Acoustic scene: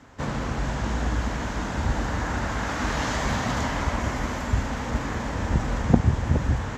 street